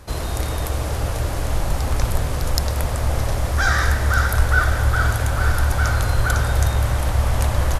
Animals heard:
American Crow, Black-capped Chickadee